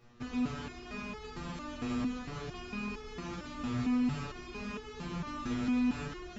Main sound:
slide rail